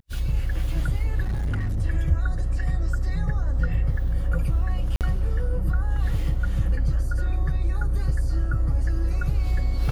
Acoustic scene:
car